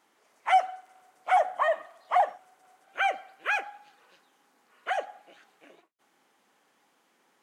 Recording of dog barking in the distance